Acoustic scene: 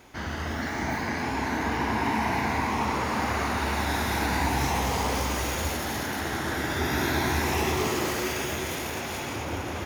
street